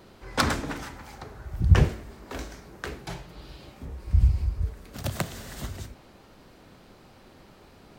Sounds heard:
footsteps, wardrobe drawer open close, window open close